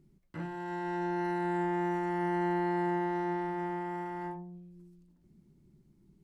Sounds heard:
bowed string instrument, musical instrument, music